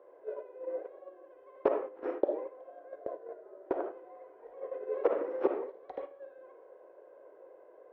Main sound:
mosquito